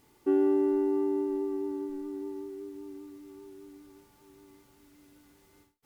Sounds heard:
guitar, plucked string instrument, musical instrument, music